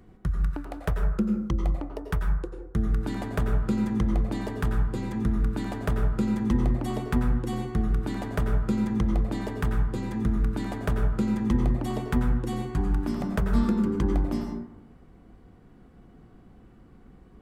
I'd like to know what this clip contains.
Warm guitar rhythm Intro
Metal strings guitar and percussion rhythm for intro
cadency, acoustic, rhythm, percussion, cadence, guitar, intro